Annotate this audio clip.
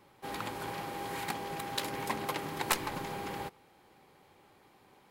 unrelenting samsung laser printer successfully printing several pages without clogging.
Edirol R-1